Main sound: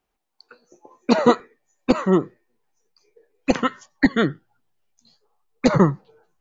cough